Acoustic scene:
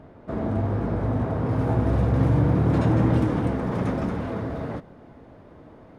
bus